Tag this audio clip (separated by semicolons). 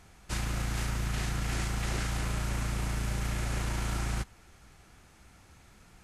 field-recording; gun; wind; birds; plane